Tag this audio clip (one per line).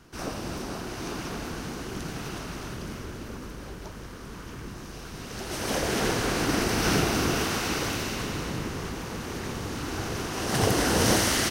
beach
splash
seashore
ocean
stereo
loop
waves
water
field-recording
sea
Point-Reyes